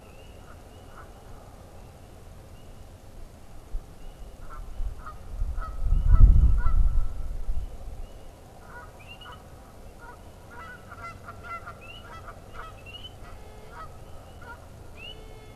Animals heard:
Canada Goose